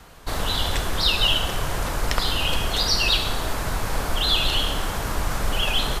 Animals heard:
Red-eyed Vireo